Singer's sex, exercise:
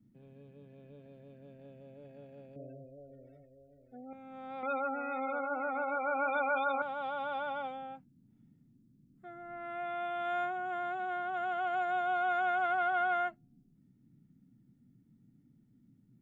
male, long tones